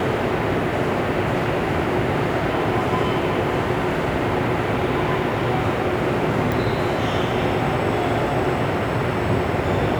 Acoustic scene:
subway station